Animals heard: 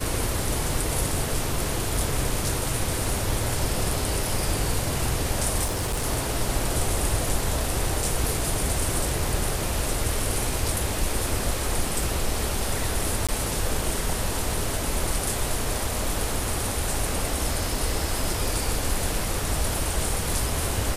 Orange-crowned Warbler